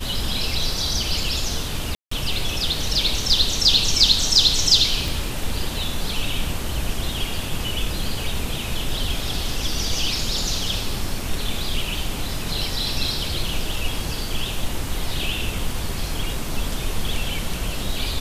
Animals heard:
Chestnut-sided Warbler, Mourning Warbler, Ovenbird, Red-eyed Vireo